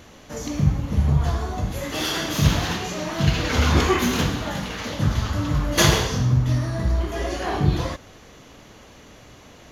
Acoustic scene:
cafe